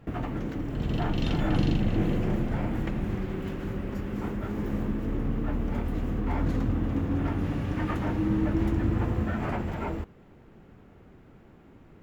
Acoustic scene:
bus